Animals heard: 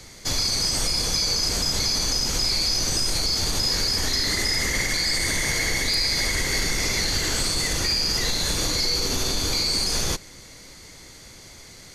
Buff-throated Woodcreeper, Cinnamon-throated Woodcreeper